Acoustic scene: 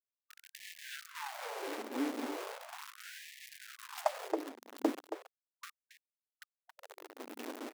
car